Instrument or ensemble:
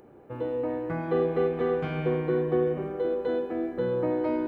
solo piano